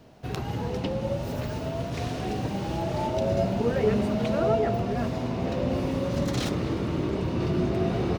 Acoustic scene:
subway